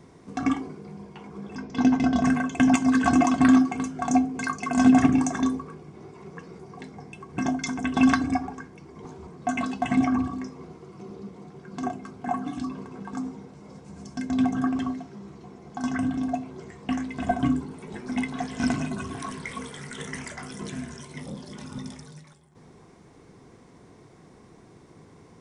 Bathtub-Drain
Stereo recording of me filling up the bathtub completely full. During the draining process, my drain/plughole makes loud "glugging" sounds, which starts around 12 seconds. A the ending, the water quietly swirls in a counter-clockwise motion into the drain/plughole.